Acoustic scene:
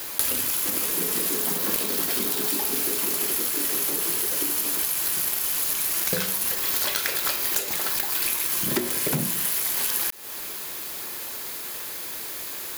restroom